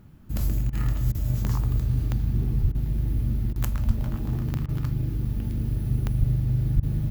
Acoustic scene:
elevator